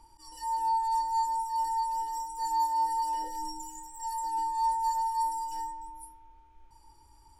Tono Corto Agudo
bohemia glass glasses wine flute violin jangle tinkle clank cling clang clink chink ring
clink, cling, glasses, clank, wine, ring, jangle, tinkle, flute, bohemia, clang, glass, chink, violin